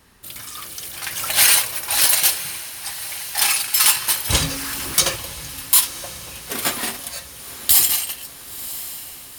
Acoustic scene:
kitchen